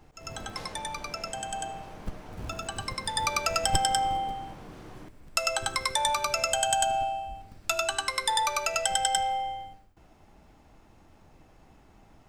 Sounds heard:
ringtone, telephone, alarm